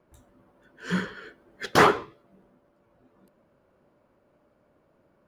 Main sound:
sneeze